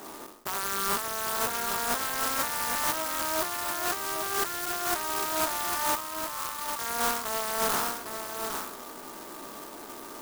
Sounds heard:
trumpet, brass instrument, musical instrument, music